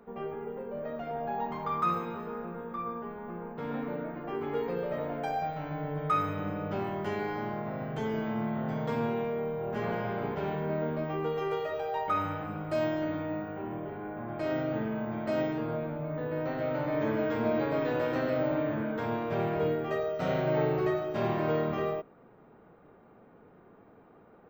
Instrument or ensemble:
solo piano